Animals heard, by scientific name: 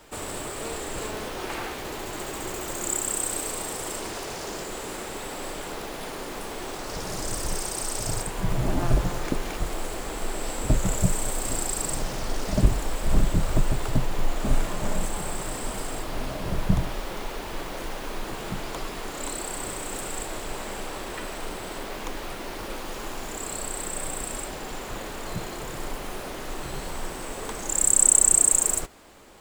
Psophus stridulus